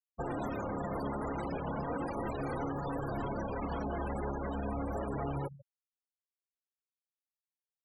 the dam in world war 2
i did this on keyboard the tune and the beat and the the dam effect by ghengis attenborough on free sound hope u like it :D